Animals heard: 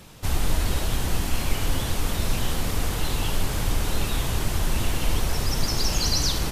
Chestnut-sided Warbler, Red-eyed Vireo